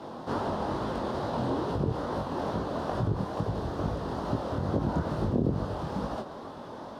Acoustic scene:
residential area